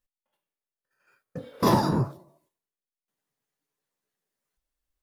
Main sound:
sneeze